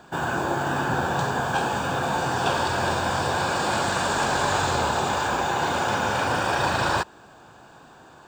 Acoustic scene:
residential area